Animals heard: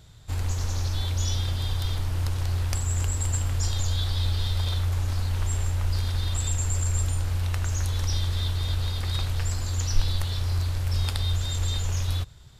Black-capped Chickadee, Common Yellowthroat